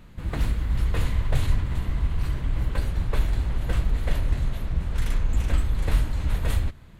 A Passengertrain passing Yelahanka Train Junktion, in Bangalore, India. I sitting like 2 meters away from the rails.